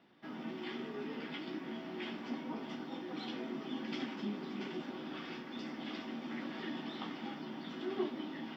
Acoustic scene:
park